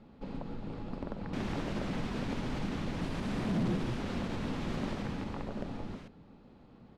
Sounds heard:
mechanisms